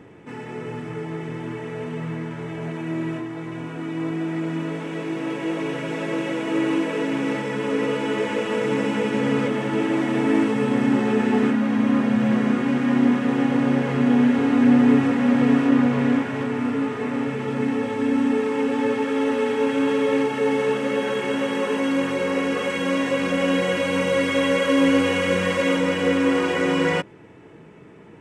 A keyboard improvisation processed through Music Maker's VST cello ensemble. A very deep, tragic sound.